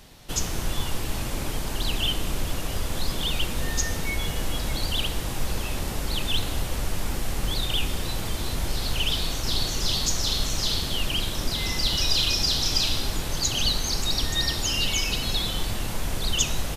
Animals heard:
Eastern Wood pewee, Hermit Thrush, Indigo Bunting, Ovenbird, Red-eyed Vireo